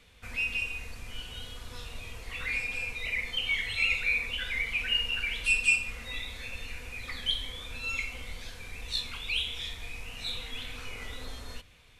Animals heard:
Iiwi, Red-billed Leiothrix